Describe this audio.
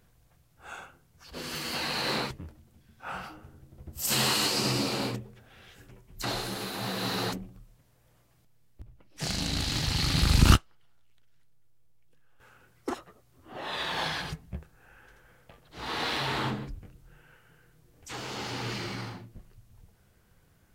Inflating a medium sized balloon. The air is let out of it a couple of times, so you get a good raspberry sound too.